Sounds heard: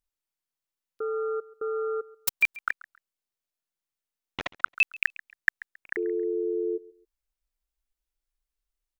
telephone, alarm